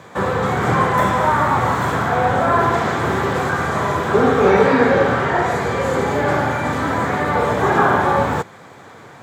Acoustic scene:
restaurant